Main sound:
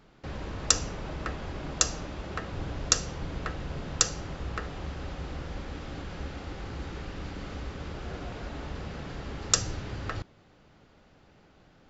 valve